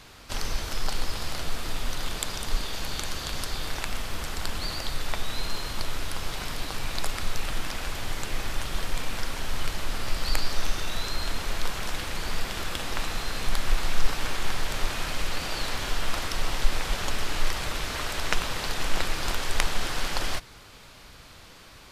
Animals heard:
Black-throated Blue Warbler, Eastern Wood pewee, Ovenbird